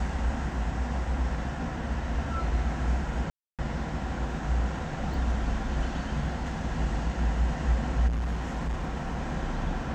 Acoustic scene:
residential area